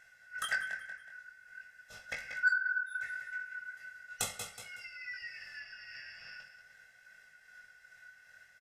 open door 2
This sound is part of the sound creation that has to be done in the subject Sound Creation Lab in Pompeu Fabra university. It consists on a person opening a door.
close, door, open, opening, squeak, squeaky, UPF-CS14, wood, wooden